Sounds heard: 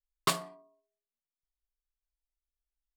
snare drum, drum, percussion, musical instrument, music